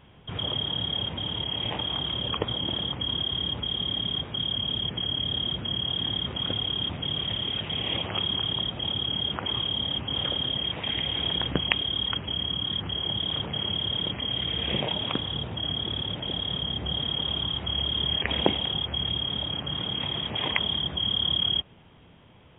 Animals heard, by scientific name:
Oecanthus pellucens